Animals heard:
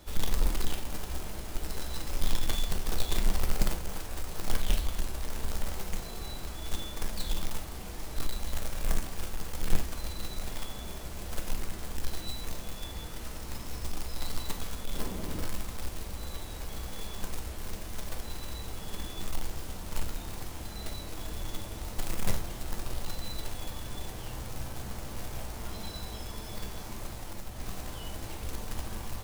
Black-capped Chickadee, Black-throated Green Warbler, Blue-headed Vireo